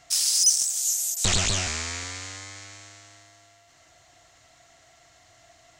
short circuit08
Some noise with glitches and a weird sound at the end. Created on the Nord Modular synth with FM and sync feedback.